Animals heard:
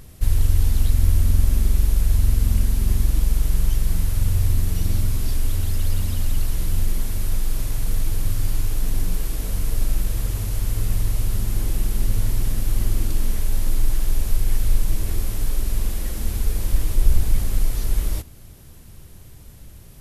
Eurasian Skylark, Hawaii Amakihi